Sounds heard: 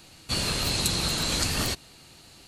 chirp and tweet, bird vocalization and bird call and bird song, bird, wild animals, animal